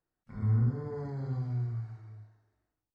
Male long groan hIgher reverb
My own groan I use to add effect in music mixes - slight reverb and speed reduction added via Audacity